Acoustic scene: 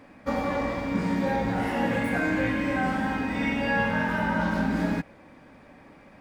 cafe